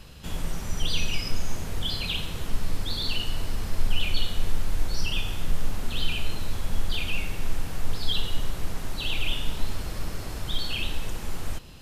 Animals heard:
Black-throated Green Warbler, Blackburnian Warbler, Eastern Wood pewee, Red-eyed Vireo